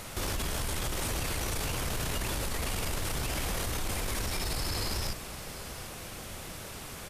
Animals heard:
Orange-crowned Warbler